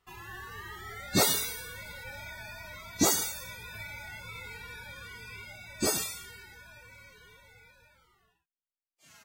This is a digital field recording of my bulldogge barking. It was edited with GRM tools, creating a warp effect.
bark, bulldog, bulldogge, dog, GRM, GRM-tools, warp